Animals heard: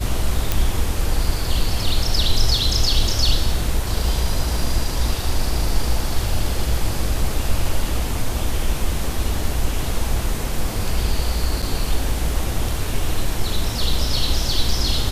Ovenbird, Pine Warbler, Red Squirrel, Red-eyed Vireo